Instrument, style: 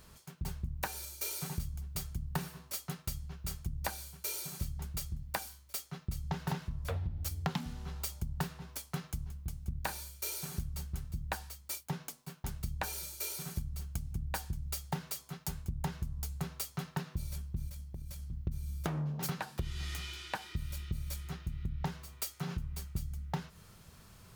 drum kit, funk